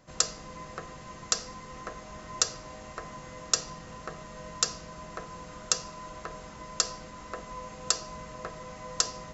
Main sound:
valve